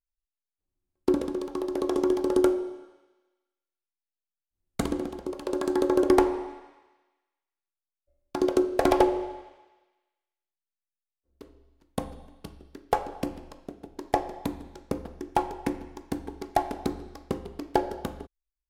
high conga wet
Higher tuned conga samples, rolls, short grooves, etc. with added quality reverberation.
conga, drum, latin, percussion, roll